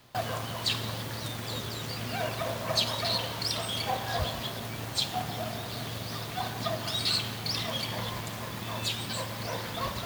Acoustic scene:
park